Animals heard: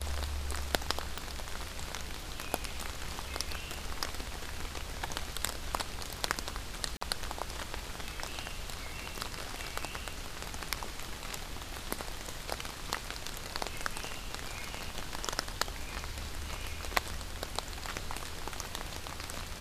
American Robin